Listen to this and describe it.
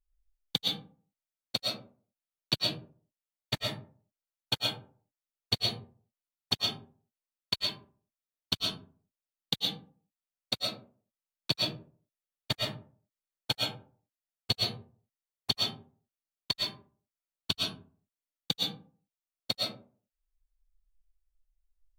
Sound of my Binger wristwatch ticking.
I used phase cancellation to get rid of the noise floor except for the ticks. At lower volumes it sounds very convincing. I draped the watch over my microphone - the Blue Yeti Pro.
clock-tick, clock-ticking, Tick, Ticking, Watch, Watch-tick, Watch-ticking